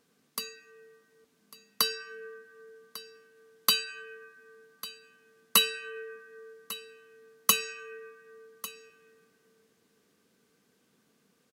Metallic Ting
Noises made from hitting a spoon against a metal bowl. A slightly haunting bell noise.
strike, metal, clang, ring, ding, clank, bell, metallic, ting, ping